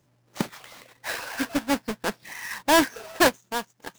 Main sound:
laughter